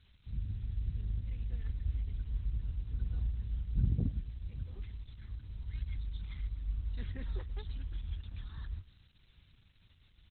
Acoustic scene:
car